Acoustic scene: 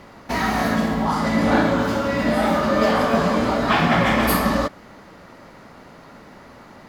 crowded indoor